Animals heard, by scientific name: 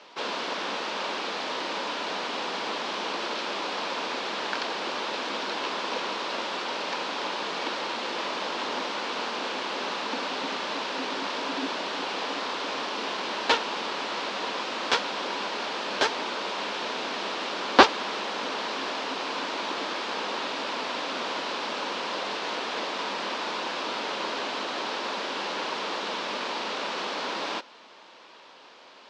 Isophya pyrenaea